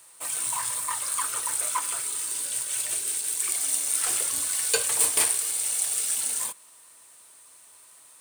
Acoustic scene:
kitchen